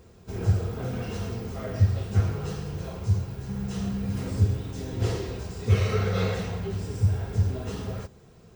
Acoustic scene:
cafe